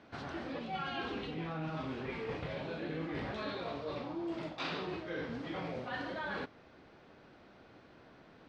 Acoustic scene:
crowded indoor